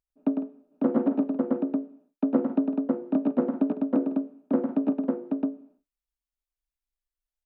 Congas Loop 130BPM
Sample from my latest free sample pack. Contains over 420 techno samples. Usefull for any style of electronic music: House, EDM, Techno, Trance, Electro...
YOU CAN: Use this sound or your music, videos or anywhere you want without crediting me and monetize your work.
YOU CAN'T: Sell them in any way shape or form.
dance, drop, sample, fx, electro, rave, edm, effect